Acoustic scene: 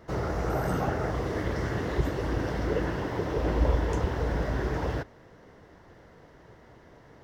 subway